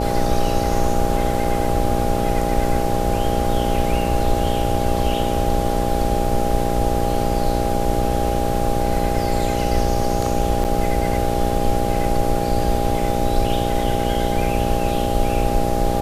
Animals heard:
American Robin, Black-throated Blue Warbler, Eastern Wood pewee, Red-eyed Vireo, White-breasted Nuthatch